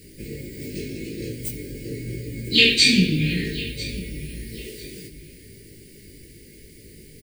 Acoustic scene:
elevator